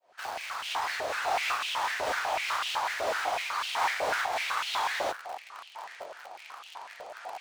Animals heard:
Ovenbird